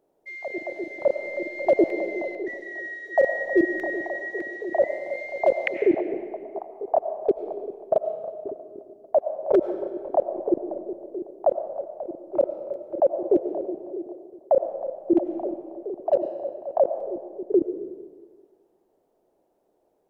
NAVY WHISTLE HEAVY SONAR
This is our rendition of heavy sonar looking for that enemy ship in the ocean. We thew in a bowswain's whistle just because that sounds like navy jargon in the mix. The pings are reworked bat chatter.